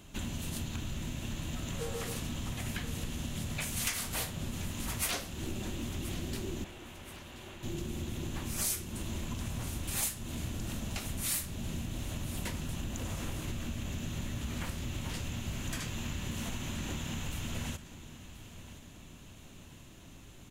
ripping paper ambix test
ambeo, zoom, foley, ripping, B-format, paper, ambix, sennheiser, ambisonic, f4